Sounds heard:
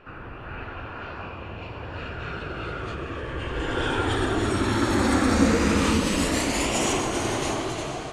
aircraft, vehicle